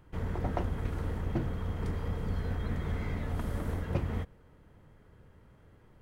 fishing boat idling or moving slowly and fishermen talking to each other casting nets India
fishing, or, India, voices, slowly, idling, boat, moving